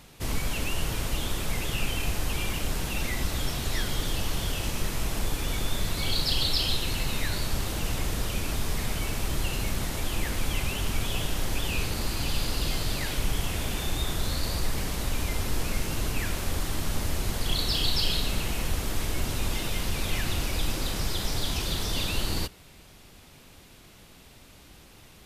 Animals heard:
American Robin, Black-throated Blue Warbler, Mourning Warbler, Ovenbird, Pine Warbler, Scarlet Tanager, Veery